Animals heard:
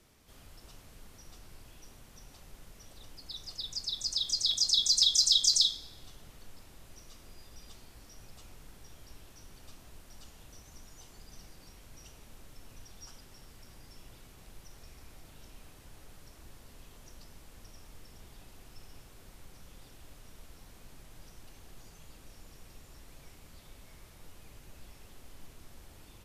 Black-throated Green Warbler, Ovenbird, Unknown Mammal